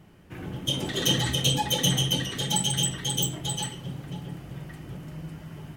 Old soviet refrigerator "Бирюса" ("Birjusa") starts and rumble and stops.
USSR, stop, kitchen, start, soviet, refrigerator, rumble